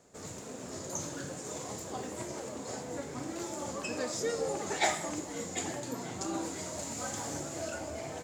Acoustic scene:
crowded indoor